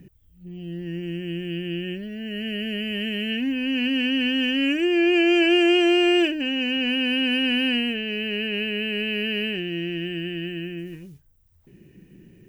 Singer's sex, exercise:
male, arpeggios